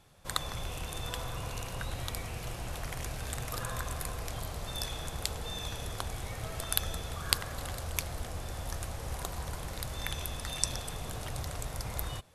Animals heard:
Blue Jay, Blue-headed Vireo, Canada Goose, Red-bellied Woodpecker